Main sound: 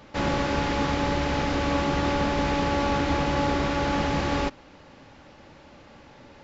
fan